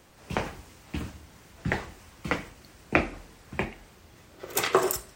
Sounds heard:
footsteps, keychain